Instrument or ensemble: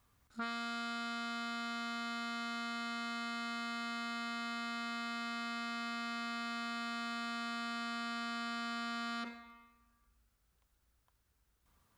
accordion